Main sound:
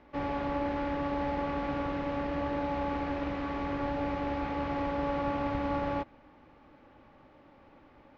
fan